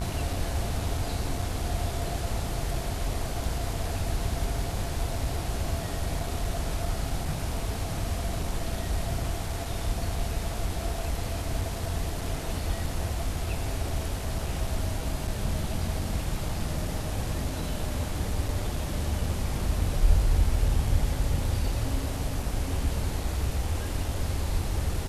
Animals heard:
unidentified bird